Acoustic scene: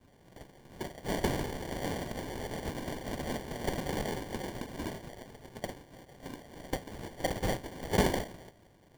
kitchen